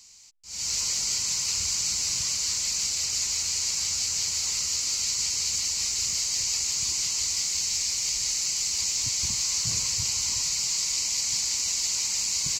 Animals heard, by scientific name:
Cicada orni